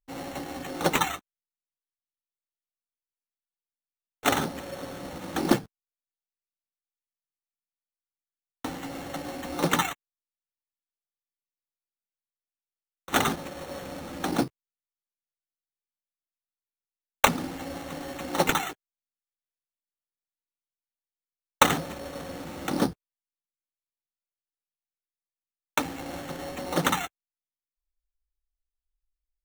DVD Tray Open/Close